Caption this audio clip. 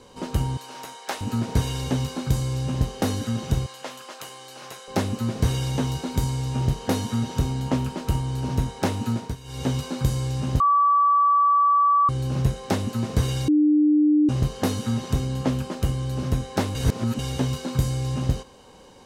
Groovy Bass Action Theme Music
A cool, upbeat action theme song using bass + drums + synth.
bass, bump, channel, film, guitar, intro, logo, music, mysterious, news, podcast, rock, synth, upbeat